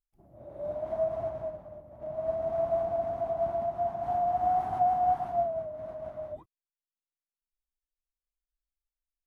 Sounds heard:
wind